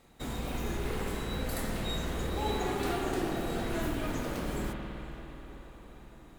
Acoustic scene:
subway station